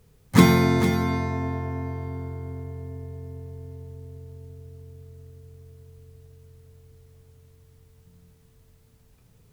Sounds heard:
acoustic guitar, strum, guitar, plucked string instrument, musical instrument, music